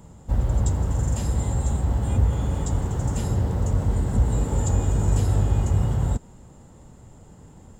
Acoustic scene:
car